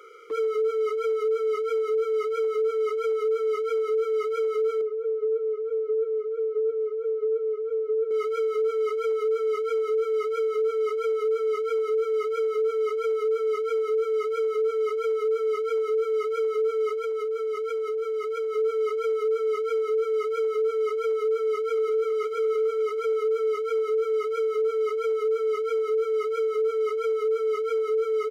Processing 440 Hz tones generated in Audacity. Used Wah-wah, that's all I can remember. Then, made 2 different channels (L/R)